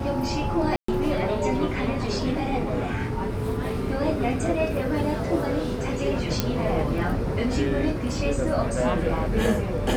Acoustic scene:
subway